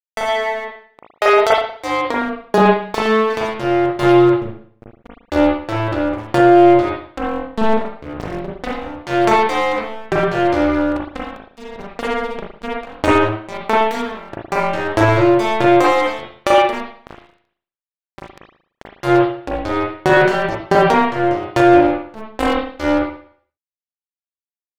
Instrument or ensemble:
acoustic guitar